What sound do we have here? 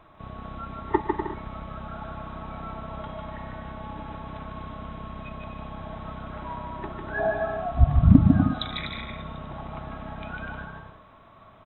alien female and animals voices modulations and sound effects 01
alien female and animals voices modulations and sound effects fragment 01
electronic algorithmic sonic objects
alien, alien-female, alien-voice-modulation